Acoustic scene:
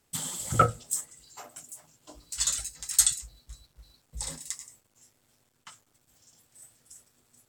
kitchen